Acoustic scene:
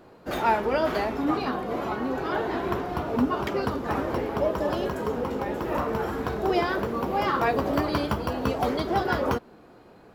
restaurant